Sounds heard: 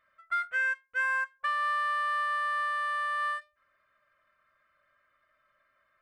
harmonica, musical instrument, music